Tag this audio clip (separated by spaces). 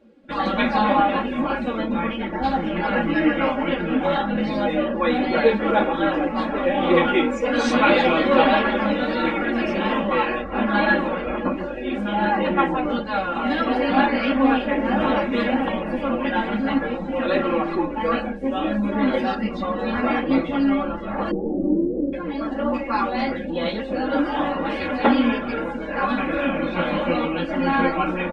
multi-language crowd soundscape background dnr talking college noise people restaurant atmosphere fish-and-chips ambient trinity